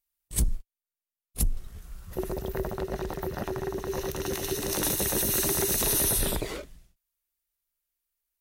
Double lite Toke
Bong Toke with 2 lighters